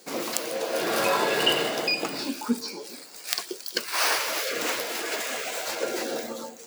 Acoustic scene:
elevator